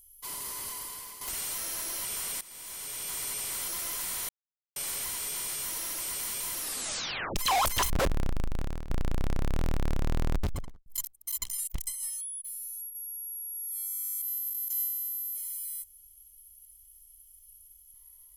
tmtr fdbk
The clip was created using a Synsonics "Terminator" guitar with a built-in amp by running the output to my sound card and sound card's output going into to a secondary jack intended for headphones on the guitar. It created an interesting metallic noise, almost like a ring mod... There is a segment where I was poking the guitar's amp circuit board with my fingers which creates lots of grumbling/squelchy noises... The guitar is kind of crappy, but it makes a pretty neat noise synth! :B
guitar, noise, synsonics, terminator, bending, feedback, circuit